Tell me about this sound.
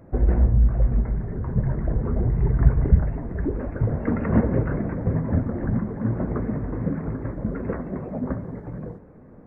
Mono recording of water falling from an opened tap into the sink. Pitched down.
pitched, water, strange, slow, sink